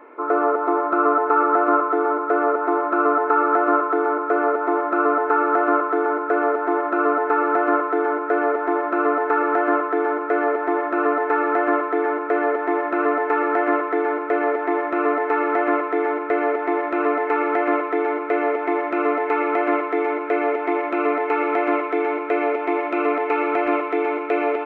Georc DuBoe - Rise N' Shine pad track 2
Some basic synth with filter and effect
Acid, Psychedelic, Experimental, Mental, TB-03
loop, trance, electronic, acid